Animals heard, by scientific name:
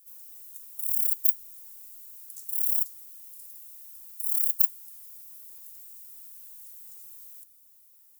Rhacocleis germanica